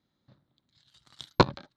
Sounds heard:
coin (dropping), domestic sounds and home sounds